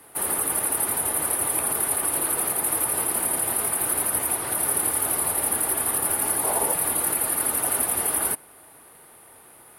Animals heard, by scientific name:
Tettigonia viridissima